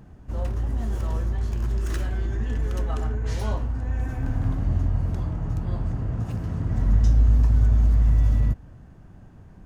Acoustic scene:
bus